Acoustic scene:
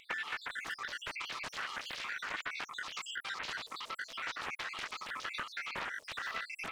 park